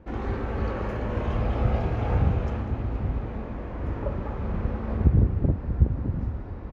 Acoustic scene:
street